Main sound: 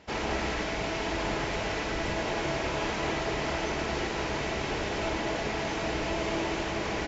fan